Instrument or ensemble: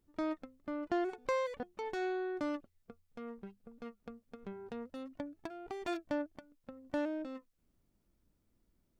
acoustic guitar